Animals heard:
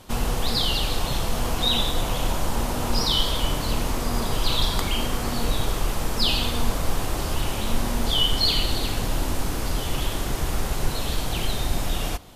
Blue-headed Vireo